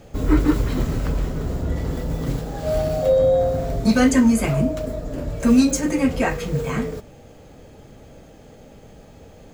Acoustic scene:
bus